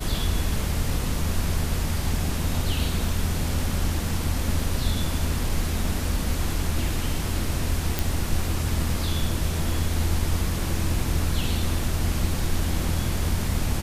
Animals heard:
Blue-headed Vireo